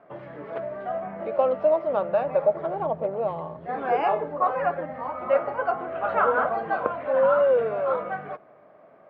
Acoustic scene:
crowded indoor